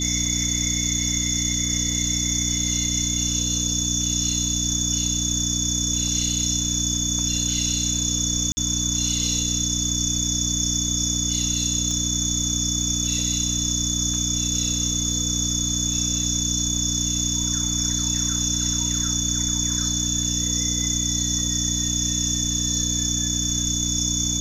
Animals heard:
Black-faced Antthrush, Cobalt-winged Parakeet, Gray-fronted Dove, Great Antshrike, Hauxwell's Thrush, Rufous-fronted Antthrush, Thrush-like Wren